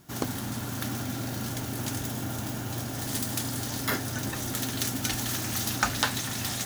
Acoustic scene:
kitchen